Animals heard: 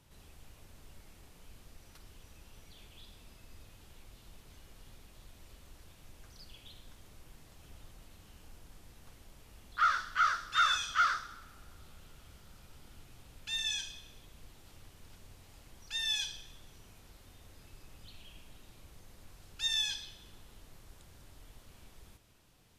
American Crow, Blue Jay, Ovenbird, Red-eyed Vireo